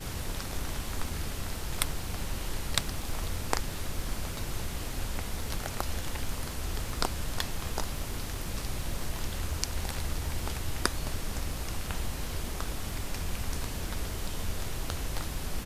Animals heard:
Black-throated Green Warbler